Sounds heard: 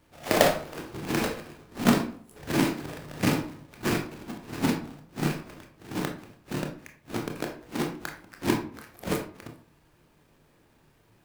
chewing and mastication